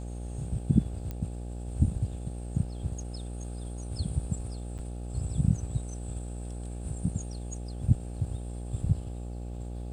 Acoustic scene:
park